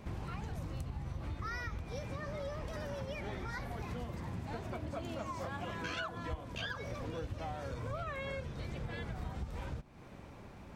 VA State Fair # 4 (Walk Through Crowd)
Random bits of conversation, screaming children, etc.
crowd, fair, state, virginia